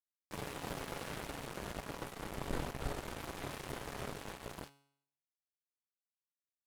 Mar desde la escollera de costado
Mar con turbulencia mediana, tomado de costado.
Medium-swirl sea recorded from the side.
mar, ocean, sea